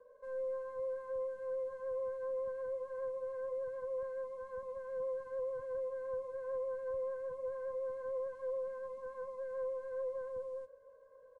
Noisy Mellowness - C5
This is a sample from my Q Rack hardware synth. It is part of the "Q multi 007: Noisy Mellowness" sample pack. The sound is on the key in the name of the file. The low-pass filter made the sound mellow and soft. The lower keys can be used as bass sound while the higher keys can be used as soft lead or pad. In the higher region the sound gets very soft and after normalization some noise came apparent. Instead of removing this using a noise reduction plugin, I decided to leave it like that.
synth, mellow, multi-sample, waldorf, soft, bass, electronic